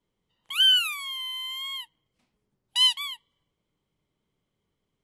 rubber duck -CsG-
duck, rubber, soundtoy, squeak, squeaking, squeaky, toy, tweet